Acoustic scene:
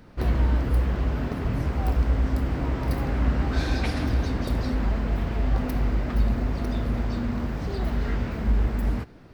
street